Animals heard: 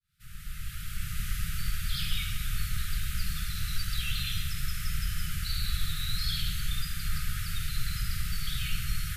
Eastern Wood pewee, Red-eyed Vireo, Winter Wren